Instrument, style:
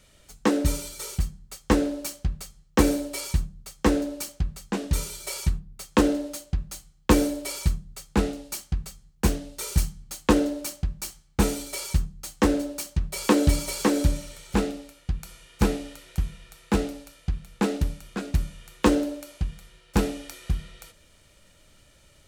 drum kit, rock